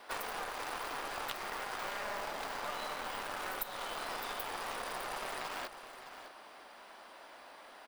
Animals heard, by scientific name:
Poecilimon ornatus